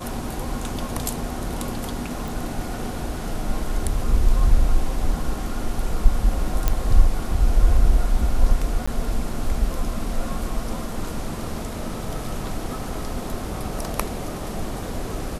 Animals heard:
Canada Goose